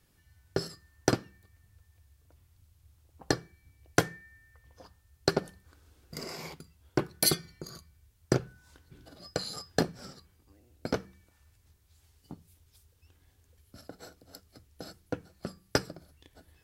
Indoor Wine Glass Clink Various
Various wine glass clinking and noises.
clink, effect, foley, glass, indoor, kitchen, sfx, sound, sounddesign, utensils, wine